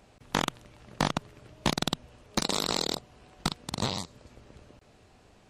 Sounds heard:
fart